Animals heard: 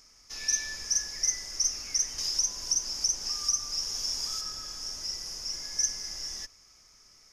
Black-faced Antthrush, Dusky-capped Greenlet, Hauxwell's Thrush, Screaming Piha